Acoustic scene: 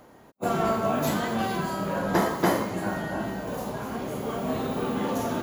cafe